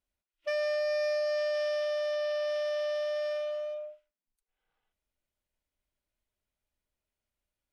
Part of the Good-sounds dataset of monophonic instrumental sounds.
instrument::sax_tenor
note::D
octave::5
midi note::62
good-sounds-id::5028